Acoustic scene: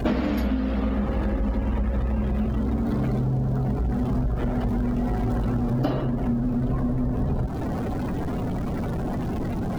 elevator